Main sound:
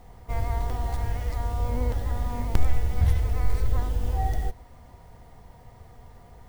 mosquito